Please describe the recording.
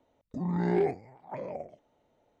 These are all me making terrible grunting growling snorting non-words for an offstage sea creature in a play but it could be anything monster like. Pitched down 4 semitones and compressed. One Creature is a tad crunchy/ overdriven. They sound particularly great through the WAVES doubler plugin..
creature, snorting, voiceover, monster, vocal, voice, human, slurping, grunting, growling, beast, non-verbal